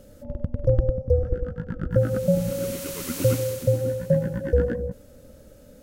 Jazz Voktebof Bells
remix, hmmm, loops, whatever, bells, clash, things, drums, retro